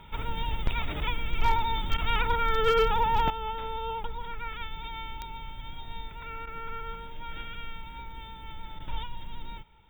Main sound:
mosquito